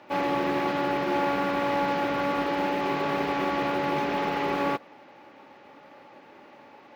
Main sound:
fan